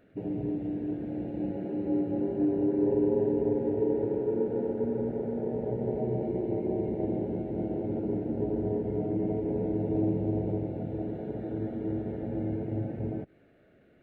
Slow Doom Vortex
HOW I DID IT:
JACK Rack 1 FX plugins: guitarix_distortion -> DJ EQ (mono) -> Chorus 2 (based on CSound orchestra by Sean Costello) -> MVerb -> Echo Delay Line (Maximum Delay 60s) -> Simple Amplifier.
JACK Rack 2 plugins: zita-reverb -> Stereo reverb -> Stereo width -> ZynEQ 10 Parametric Bands.
The microphone was 2 feet away from my face as I recorded my wife talking on the phone, while I would from time to time hum with my lips closely together. (If you undertake to make your own drone recording, then be sure to have the pop filter in place, just in case.)
It's a bit light on the bass-end because I thought that users could always add more bass to their taste to suit their purposes, if they wanted; IMHO, it's easier (and sounds better) to add bass to a sound lacking low-end than it is to try to reduce too much bass.
Enjoy!